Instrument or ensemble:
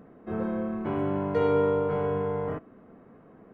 solo piano